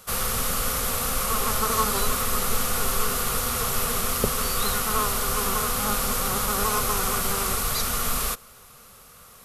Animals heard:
Hawaii Amakihi